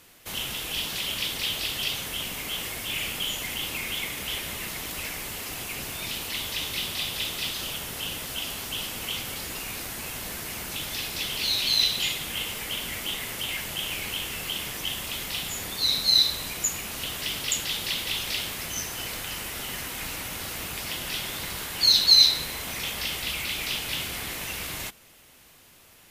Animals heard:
Black-collared Apalis, Gray-backed Camaroptera